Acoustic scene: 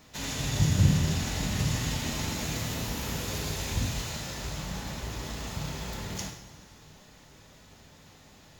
street